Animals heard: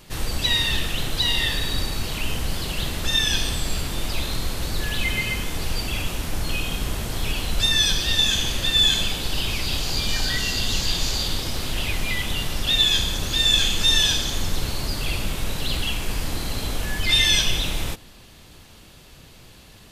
Black-throated Blue Warbler, Blue Jay, Eastern Wood pewee, Ovenbird, Red-eyed Vireo, Wood Thrush